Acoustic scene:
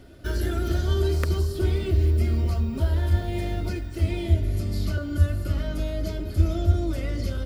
car